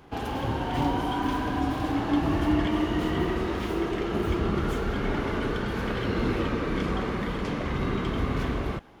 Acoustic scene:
subway station